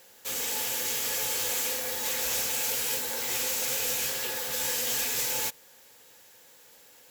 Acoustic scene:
restroom